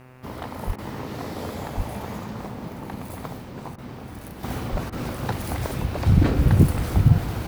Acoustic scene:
residential area